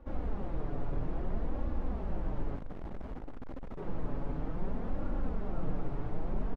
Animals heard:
American Crow